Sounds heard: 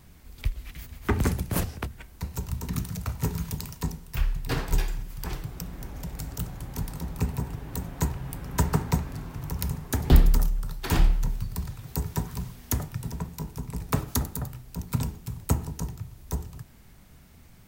keyboard typing, window open close